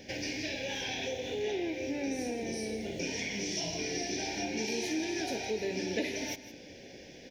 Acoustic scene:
restaurant